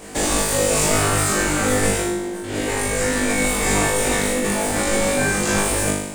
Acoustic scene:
crowded indoor